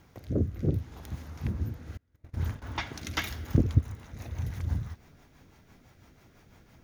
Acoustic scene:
residential area